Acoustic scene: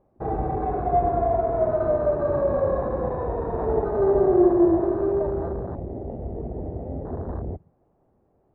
subway station